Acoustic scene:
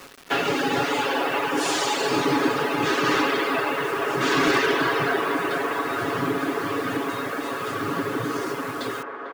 subway station